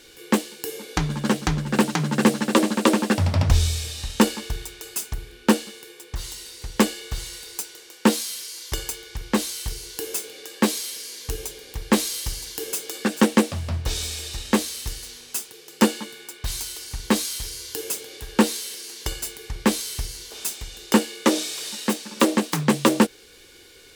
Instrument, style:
drum kit, rock